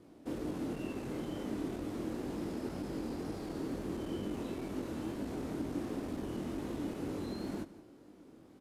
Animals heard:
Hermit Thrush, Orange-crowned Warbler